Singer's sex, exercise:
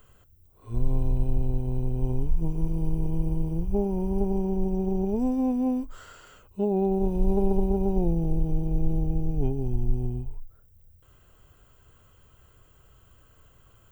male, arpeggios